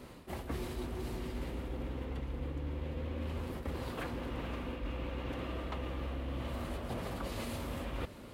Car start and driving away 2
Starting up a VW Polo and driving away. H2n inside car.
car, car-start, driving-away, ignition, inside-car, starting